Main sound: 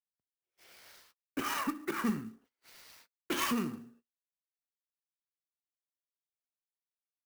cough